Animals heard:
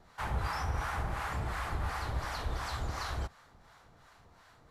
Gray Catbird, Ovenbird